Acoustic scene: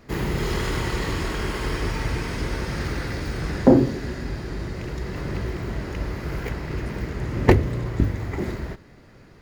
street